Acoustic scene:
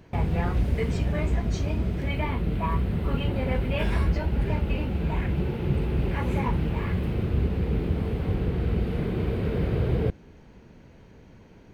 subway